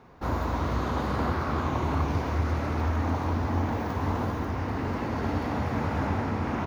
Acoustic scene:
street